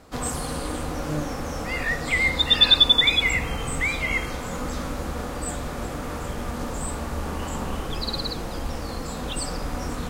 20110505 pinewood.ambiance
long take of spring atmosphere with lots of birds and buzzing bees. Recorded on Canary Pine forest at the Roque Nublo mountain, Gran Canaria. PCM M10 internal mics, placed below a large bush of Chamaecytisus proliferus crowded with bees